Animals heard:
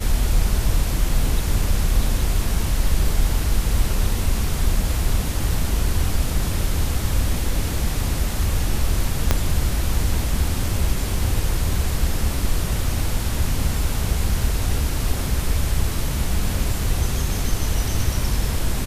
Downy Woodpecker